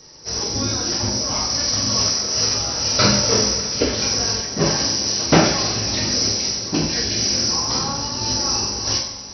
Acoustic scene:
kitchen